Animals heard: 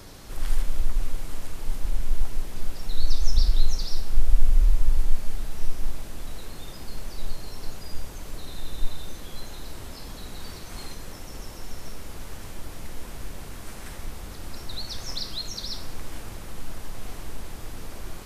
Canada Warbler, Winter Wren